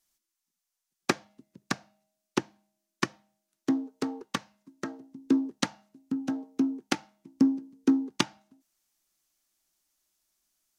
Congas simple groove 2 - What's going on
Some bars of conga beats inspired by the What's going on beat (Marvin Gaye), stereo separated conga and quinto, close miked. A few rolls also.